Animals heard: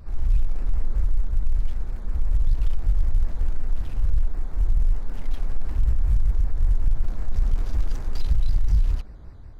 Indigo Bunting, Red-eyed Vireo